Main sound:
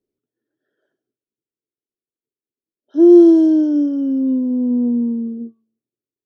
sigh